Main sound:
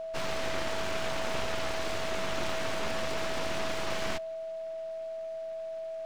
fan